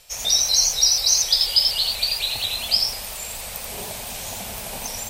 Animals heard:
Brown Woodland-Warbler